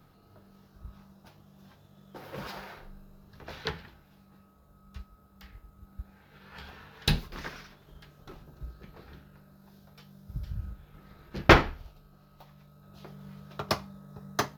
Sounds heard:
door open close, light switch, wardrobe drawer open close